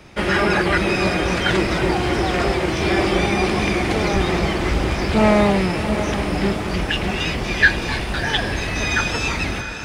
bharatpur black-necked-stork grey heron
Lots of Asian openbill Storks and Grey Herons. Recorded 11 July 2006 in Bharatpur, India on a slightly windy day.
Sennheiser MKH-415T - Sounddevices 722 - Adobe Audition (some light eq' and normalisation)
bharatpur, bird, birds, field-recording, golden-triangle, heron, india, nature, stork